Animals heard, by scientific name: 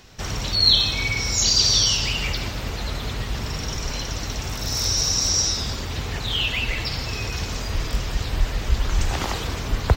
Magicicada cassini